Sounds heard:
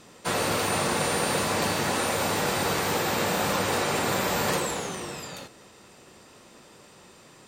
vacuum cleaner